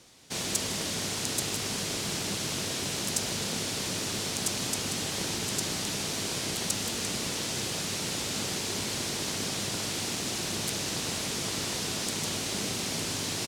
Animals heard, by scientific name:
Gomphocerippus rufus